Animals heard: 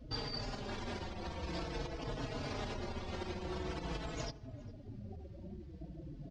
Black-capped Chickadee, Black-throated Green Warbler